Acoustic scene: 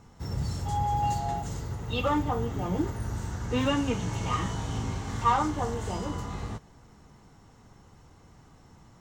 bus